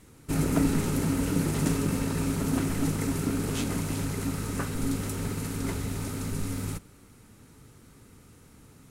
Electric Kettle Boiling
An electric kettle full of water boiling, turning itself off, then cooling.